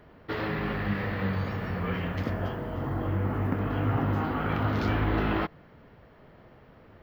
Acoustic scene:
street